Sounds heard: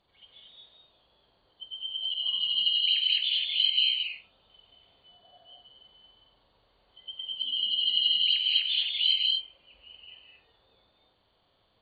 bird, wild animals, animal